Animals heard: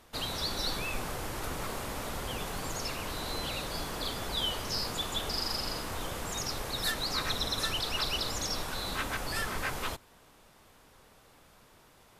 Fox Sparrow, Mountain Chickadee, Steller's Jay, Western Tanager